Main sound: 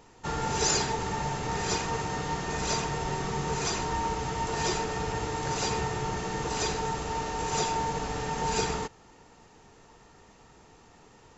slide rail